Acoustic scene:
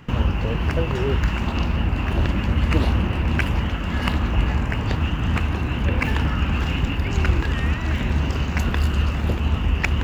park